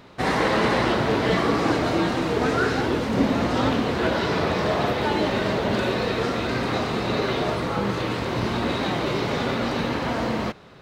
Terminal transporte en bogotá - Bogota Transport Terminal - Ambient
ruido, transporte